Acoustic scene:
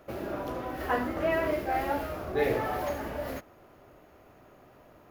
crowded indoor